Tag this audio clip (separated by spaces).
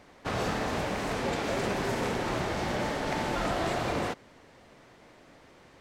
Canada Montreal space mall center shopping heavy people steps echo open